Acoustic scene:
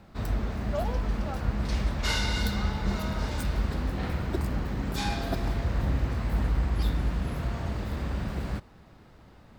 street